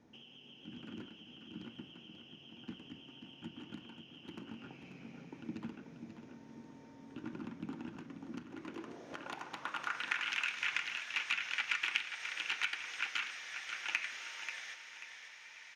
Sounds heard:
bell ringing, keyboard typing, vacuum cleaner